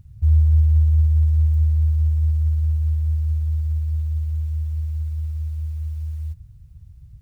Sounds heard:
piano, keyboard (musical), musical instrument, music